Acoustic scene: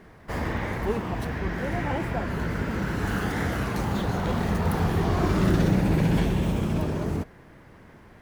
street